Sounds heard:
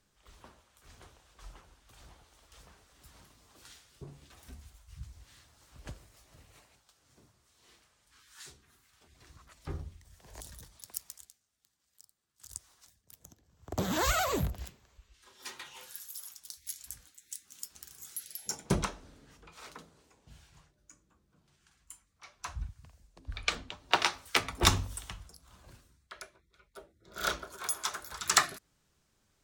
door open close, footsteps, keychain, wardrobe drawer open close